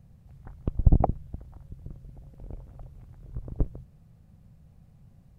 Alcantarillado ciego
Date: 08-10-2010
Time: 05:05 A.M.
At my feet in the ground there is a trapdoor to the sewer system. The total length of the microphone and the cable is 10 meters and 28 centimeters.
The entry to the sewer allows me to go down 3 meters [ more or less ], and there I find a hole where I slide the micro. After this operation I still have 3 meters of cable outside the little hole and I am a bit affraid because I don't know if there is water or something that can break the microphone, so I stop sliding it down.
I can't know what I listen now but I like it a lot.
The microphone used for this recording is a Rode NTG2 and in this occasion I lost the "cover" of it when I returned and recovered the cable and the micro up.
The location of this recording is : Terrassa, in Spain.
By the way, I love the interval of vibrations that start at 07':10"
city, clicks, dark, field-recording, obscure, sewer, underground, vibrations